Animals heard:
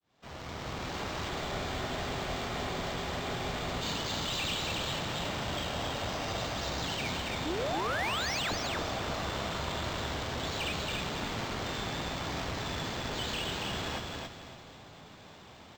Blue Jay, Chestnut-sided Warbler, Ovenbird, Red-eyed Vireo